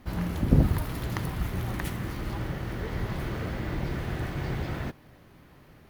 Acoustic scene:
residential area